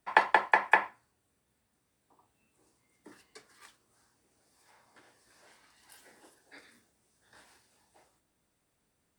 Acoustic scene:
kitchen